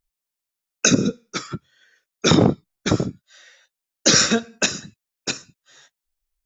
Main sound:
cough